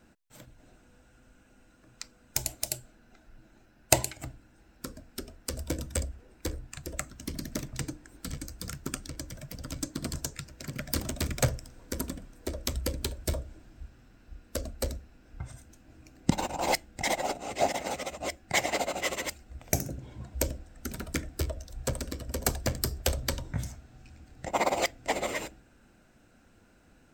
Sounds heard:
keyboard typing